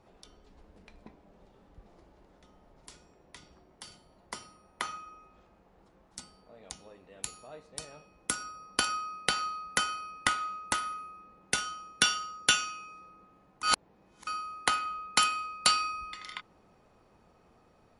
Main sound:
hammer